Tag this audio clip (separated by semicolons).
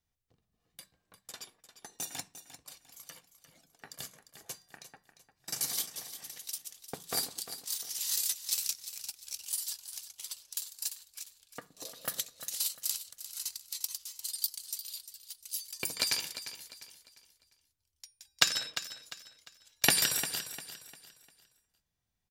foley; sounddesign; sfx; indoor; sound; kitchen; effect